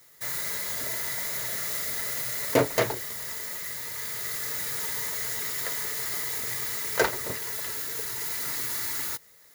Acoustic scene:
kitchen